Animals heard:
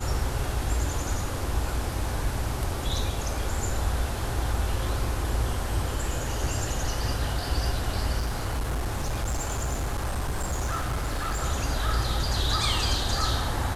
Black-capped Chickadee, Common Yellowthroat, Eastern Towhee, Ovenbird